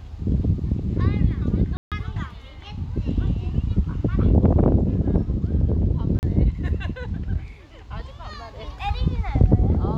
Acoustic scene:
residential area